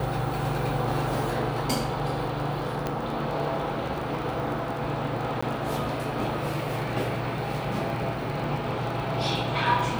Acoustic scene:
elevator